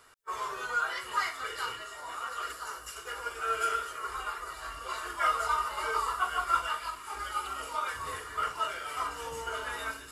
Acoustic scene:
crowded indoor